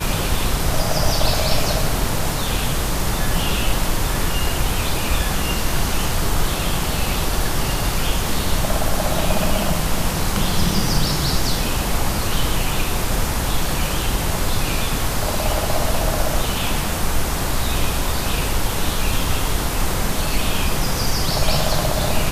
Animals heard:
Chestnut-sided Warbler, Red-eyed Vireo, Unknown Woodpecker